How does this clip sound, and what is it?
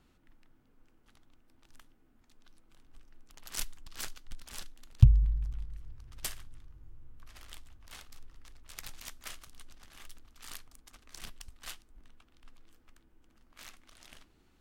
Me doing a quick solve of a 9x9x9 Cube
Rubikscube, Rubiks, Crunch, Cube, Puzzel, Click